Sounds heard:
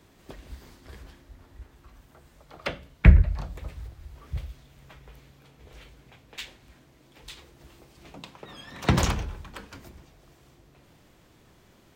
door open close, footsteps, window open close